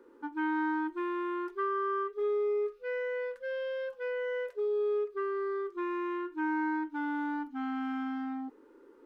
Clarinet - C natural minor
Part of the Good-sounds dataset of monophonic instrumental sounds.
instrument::clarinet
note::C
good-sounds-id::7618
mode::natural minor
good-sounds, minor